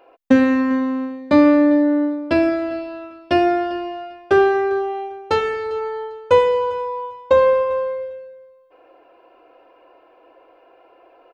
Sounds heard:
piano, keyboard (musical), musical instrument, music